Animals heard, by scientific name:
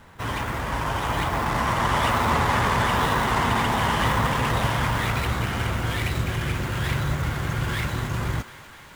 Meimuna opalifera